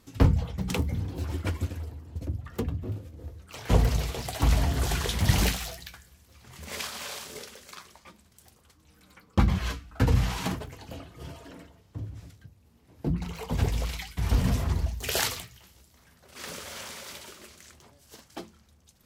Scooping Water with Plastic Watering Can
Scooping rain water using a plastic watering can from within a water butt.
Recorded with a Zoom H2. Edited with Audacity.
butt, container, liquid, plastic, scoop, scooping, water, water-butt, watering-can